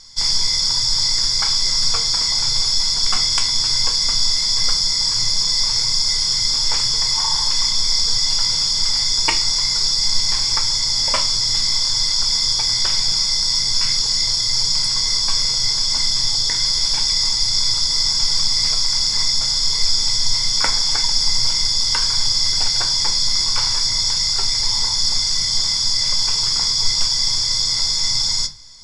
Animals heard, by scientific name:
Boana albopunctata